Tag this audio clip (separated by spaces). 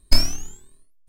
electronic industrial percussion short stab